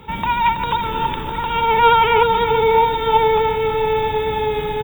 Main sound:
mosquito